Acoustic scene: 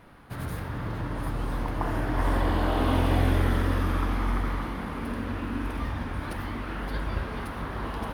residential area